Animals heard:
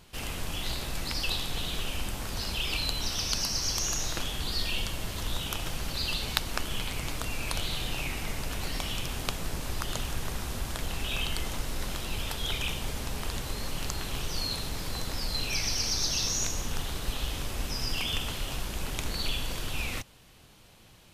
Black-throated Blue Warbler, Red-eyed Vireo, Wood Thrush